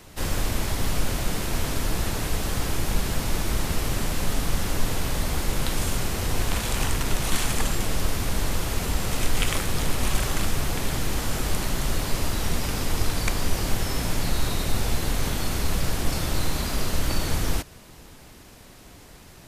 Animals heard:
Winter Wren